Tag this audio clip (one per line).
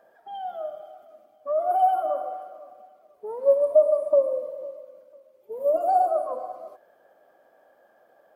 scream
funny
ghost
scary
souls